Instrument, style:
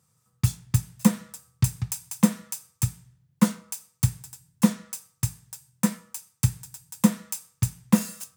drum kit, rock